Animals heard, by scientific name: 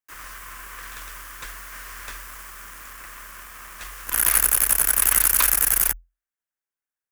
Conocephalus fuscus